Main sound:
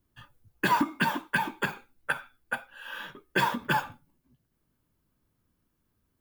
cough